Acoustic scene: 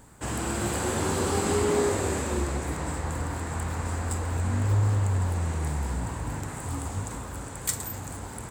street